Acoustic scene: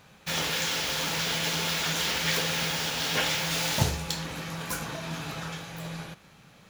restroom